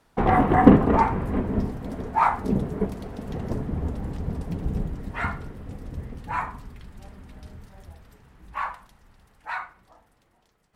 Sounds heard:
thunder, thunderstorm